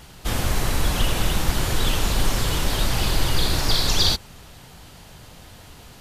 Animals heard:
Blackburnian Warbler, Ovenbird, Red-eyed Vireo